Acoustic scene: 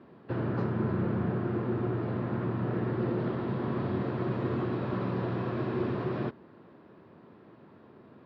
bus